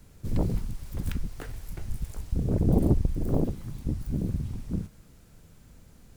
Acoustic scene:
park